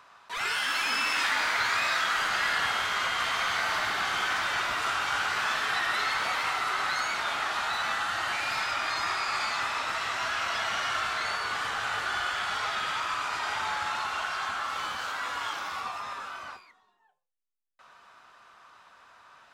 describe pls
Crowd Screaming
The scream used in Competition Karma.